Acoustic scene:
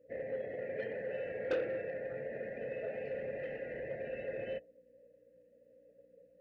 cafe